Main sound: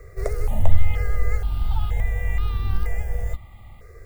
mosquito